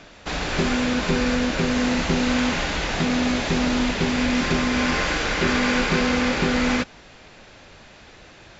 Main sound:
slide rail